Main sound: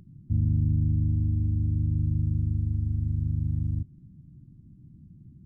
guitar